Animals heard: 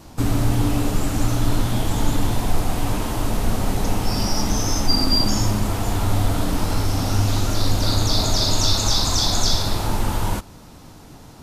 Black-capped Chickadee, Black-throated Green Warbler, Northern Parula, Ovenbird